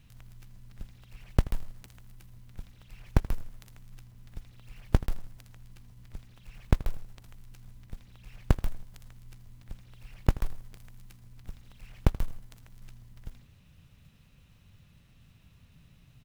superlong staticRSWTNY
Snippets of digitized vinyl records recorded via USB. Those with IR in the names are or contain impulse response. Some may need editing or may not if you are experimenting. Some are looped some are not. All are taken from unofficial vintage vinyl at least as old as the early 1980's and beyond.
LP, vinyl, vintage, turntable, lofi, album, retro, crackle, surface-noise, noise, record